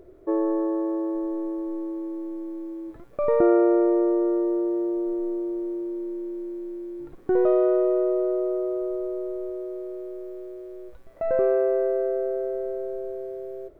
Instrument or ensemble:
electric guitar